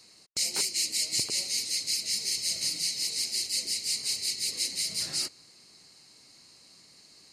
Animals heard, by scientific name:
Cicada orni